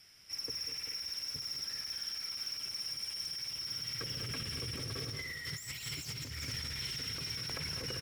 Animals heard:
African Bare-eyed Thrush